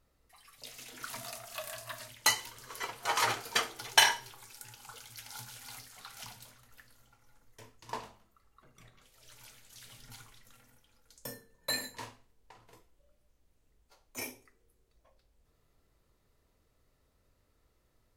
Dish washing in a reverberant kitchen.
The recorder, a Tascam DR100 mkII, was placed at half meter away from the sink.
dishes, kitchen